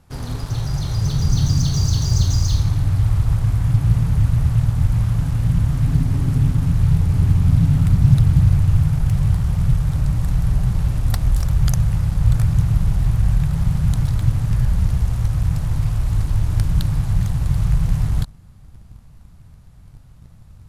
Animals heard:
Ovenbird